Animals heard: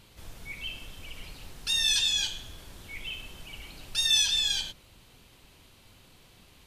American Robin, Blue Jay, Red-eyed Vireo